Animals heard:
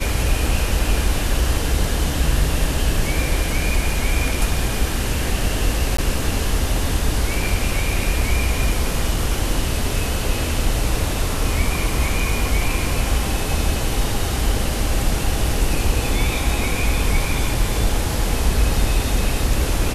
Tufted Titmouse